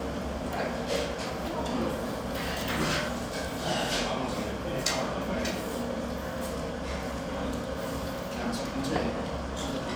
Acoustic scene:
restaurant